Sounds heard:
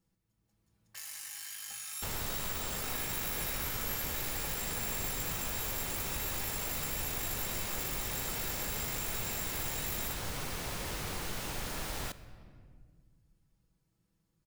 alarm